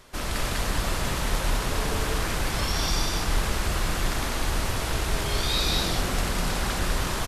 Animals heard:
unidentified bird